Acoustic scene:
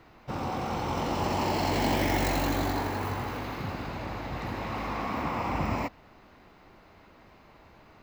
street